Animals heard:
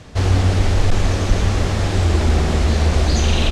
House Wren